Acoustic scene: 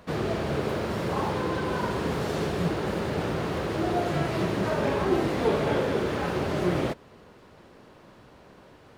subway station